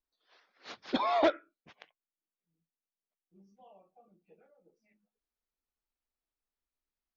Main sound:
cough